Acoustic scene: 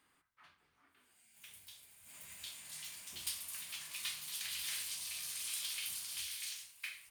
restroom